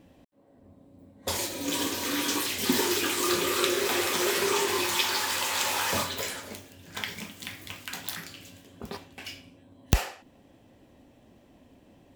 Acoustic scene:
restroom